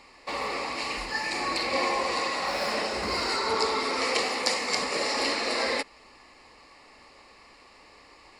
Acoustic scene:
subway station